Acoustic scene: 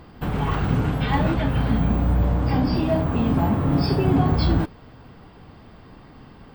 bus